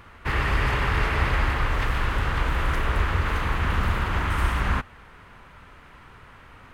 Moscow heavy traffic with some garbage man in background
Heavy traffic from some distance with some garbage collecting in background